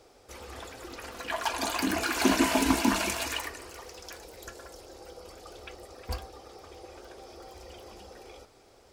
Shower Water Running Drip Toilet